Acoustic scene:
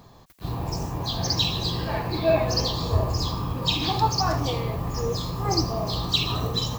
residential area